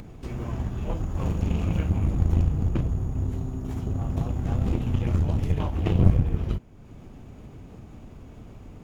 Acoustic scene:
bus